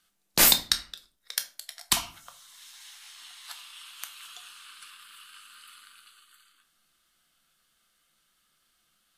coke can open 1
Clean recordings of opening cans of Coke recorded with a 5th-gen iPod touch.
As I remember rightly this is a can of Diet Coke- perhaps held a bit too close to the mic...
pop, open